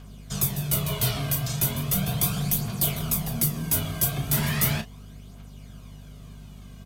trip hammer
groovy, percs, beats, r, funky